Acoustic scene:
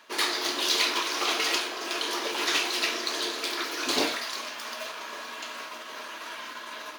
restroom